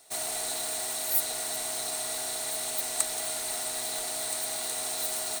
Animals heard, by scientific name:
Poecilimon pseudornatus